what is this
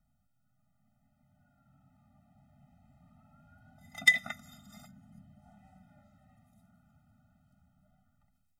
Pots a out sir
small pot shoved along fire escape. Foley use. Distant sirens in background.